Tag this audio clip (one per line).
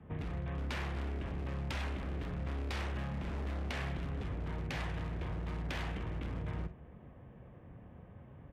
130-bpm
ambient
atmosphere
bird
dance
drum-loop
electro
electronic
groovy
improvised
loop
loopable
music
percussion-loop
pipe
rhythmic
sad
synth
woman